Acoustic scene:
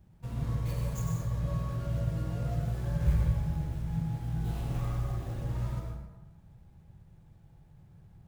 cafe